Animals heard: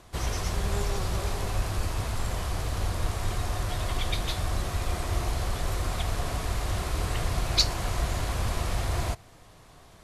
Red-winged Blackbird